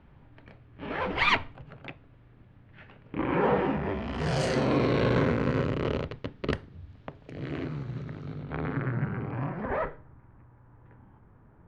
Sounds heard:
zipper (clothing), domestic sounds and home sounds